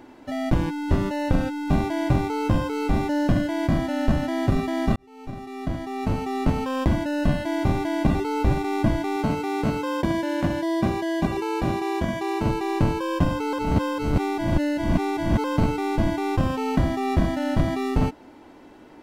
Pixel Song #18
Happy, Music, Pixel